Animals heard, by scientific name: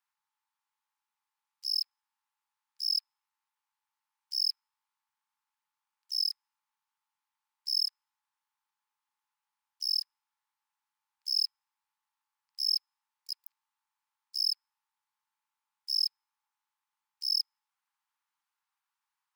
Gryllus assimilis